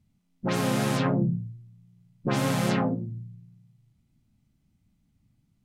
Oberheim Filter Chords
Showcasing the filter on some chords played on the unearthly Oberheim OB-8 analogue synthesizer. Would love to hear your re-purposing of it!
analog, chords, filter, OB-8, Oberheim, pad, synth